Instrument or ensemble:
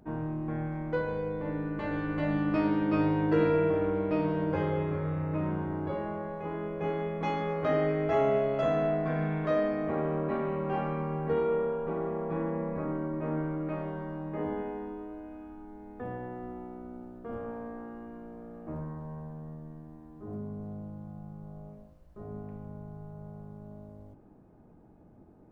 solo piano